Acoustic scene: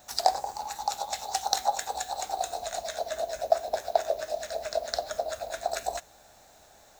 restroom